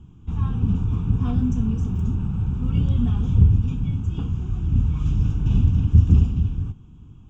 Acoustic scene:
bus